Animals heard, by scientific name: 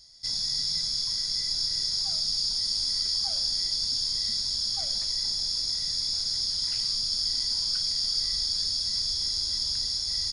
Physalaemus cuvieri